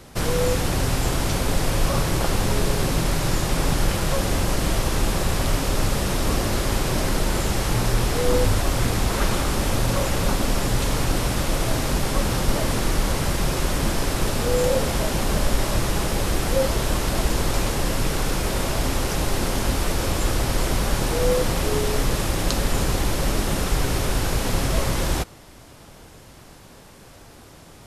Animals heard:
White-tipped Dove